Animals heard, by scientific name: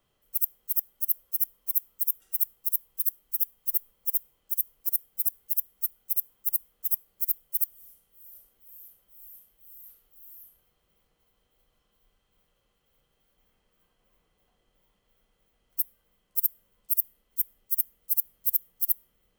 Platycleis intermedia